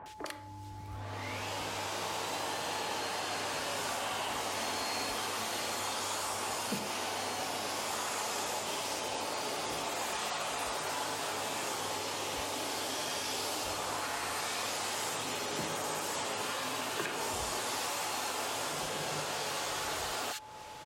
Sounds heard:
vacuum cleaner